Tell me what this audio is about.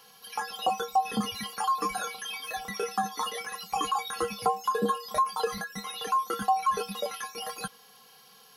digital water drops
Josh Goulding, Experimental sound effects from melbourne australia.